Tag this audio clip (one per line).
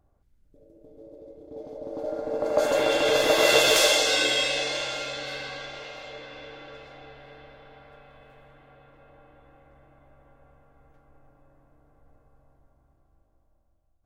attack
cymbal
long
roll
swell